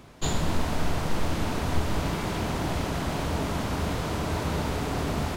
City morning bird
City Bird in Tbilisi, Sololaki 4:00 AM
Tascam DR-40x
background-sound, ambient, background, Tbilisi, early, ambience, morning, soundscape, general-noise, sound, noise, spring, ambiance